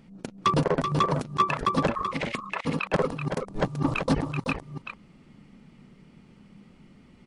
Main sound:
drums